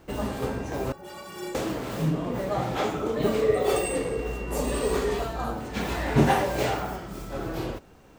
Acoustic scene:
cafe